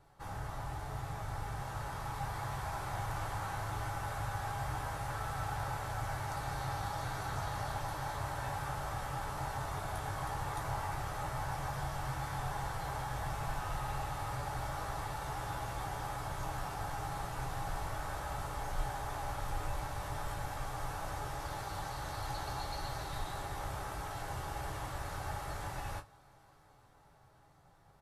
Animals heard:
Red-winged Blackbird